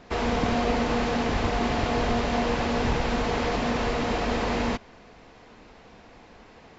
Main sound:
fan